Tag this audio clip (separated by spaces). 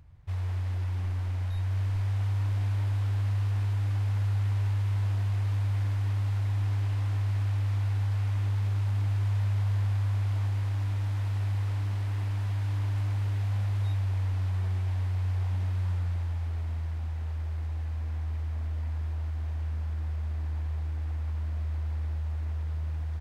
button turn speed electric off beep turning change fan switch speeds